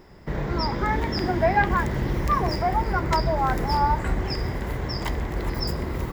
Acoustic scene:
residential area